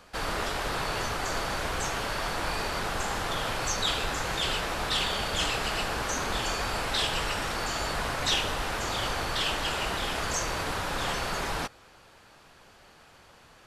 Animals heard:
Boat-billed Flycatcher